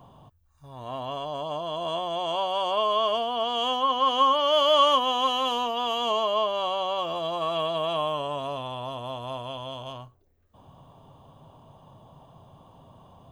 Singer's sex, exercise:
male, scales